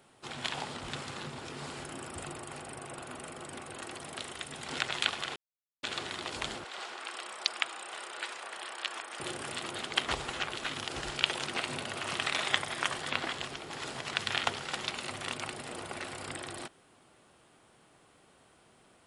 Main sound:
bicycle